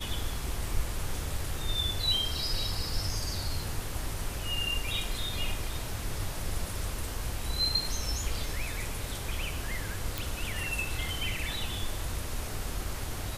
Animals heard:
Black-headed Grosbeak, Hermit Thrush, Orange-crowned Warbler